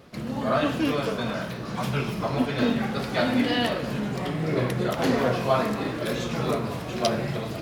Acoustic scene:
crowded indoor